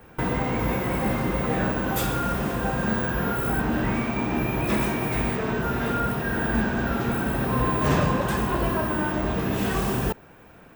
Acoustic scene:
cafe